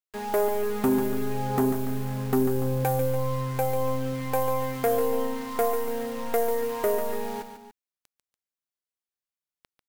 Created using ableton. 120bpm.
loop, synth, techno